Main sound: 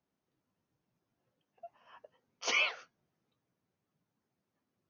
sneeze